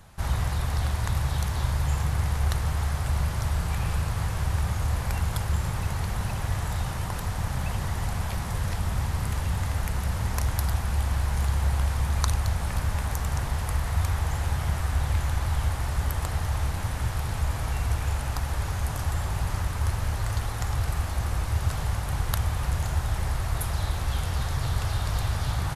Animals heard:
Ovenbird